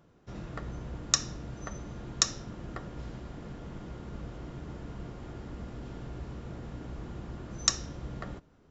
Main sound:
valve